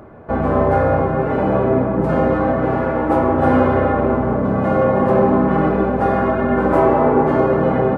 Kölner Dom Plenum
This sound was recorded in Cologne Cathedral, december 7 2010(Peterglocke,pretiosa,speciosa, ursula,aveglocke and kapitelsglocke).Videotaped and edited to make it sound(record it the video myself with a blackberry phone!)
plenum, vollgel, ut, Cologne, bells